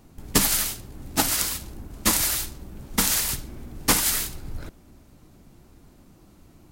Straw Broom Sweeping Gentle
Sweeping the floor with a straw classic broom gently
broom, sweep